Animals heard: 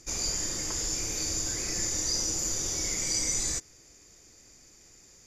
Hauxwell's Thrush